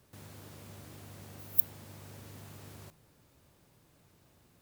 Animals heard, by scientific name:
Poecilimon affinis